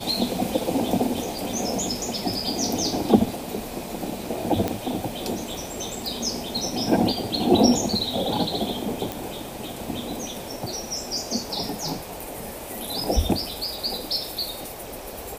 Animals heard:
Brown Woodland-Warbler